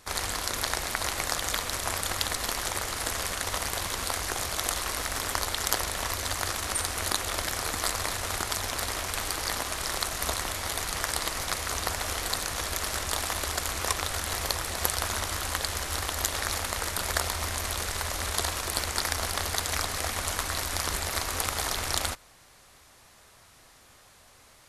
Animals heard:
unidentified bird